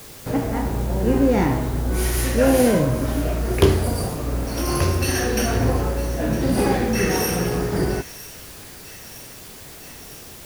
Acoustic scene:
cafe